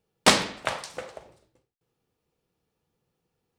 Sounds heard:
wood